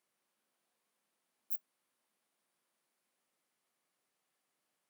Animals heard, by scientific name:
Phaneroptera falcata